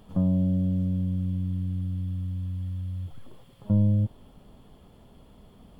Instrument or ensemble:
electric guitar